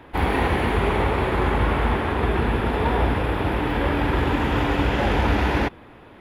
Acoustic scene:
street